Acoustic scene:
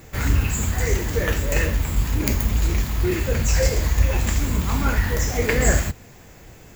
park